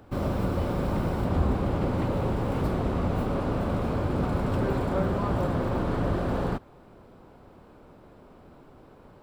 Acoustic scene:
subway